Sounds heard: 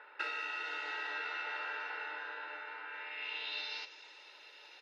crash cymbal, cymbal, percussion, musical instrument, music